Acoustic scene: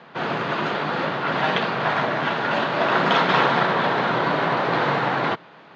residential area